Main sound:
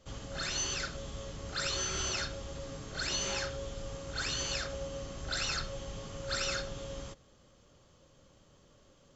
slide rail